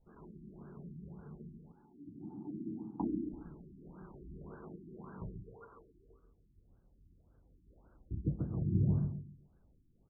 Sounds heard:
running water, wardrobe drawer open close